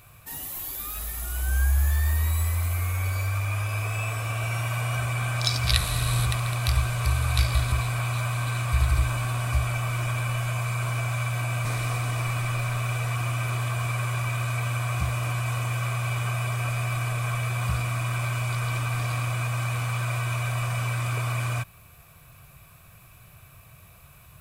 Seagate Barracuda 7200.14 - Slow Spinup - FDB
A Seagate hard drive manufactured in 2012 close up; spin up, writing, spin down.
This drive has 3 platters.
(st3000dm001)